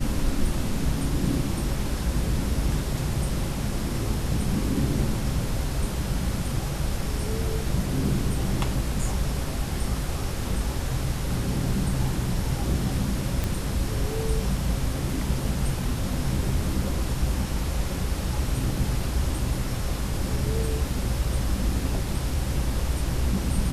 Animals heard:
White-tipped Dove